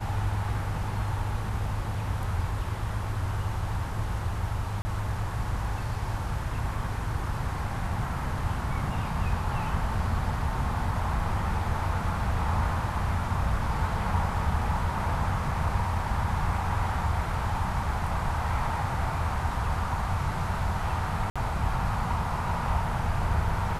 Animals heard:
Baltimore Oriole